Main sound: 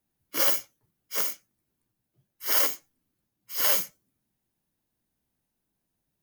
sniff